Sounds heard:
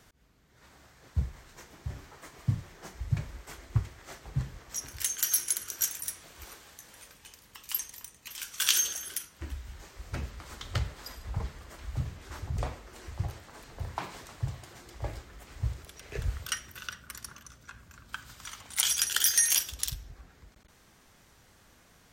footsteps, keychain